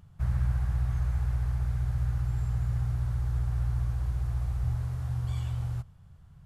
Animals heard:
Gray Catbird, Yellow-bellied Sapsucker